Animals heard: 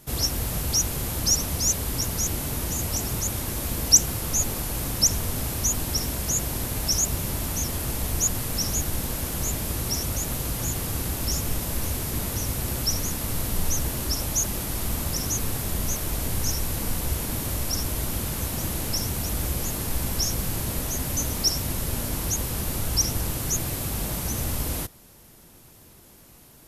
White-crowned Sparrow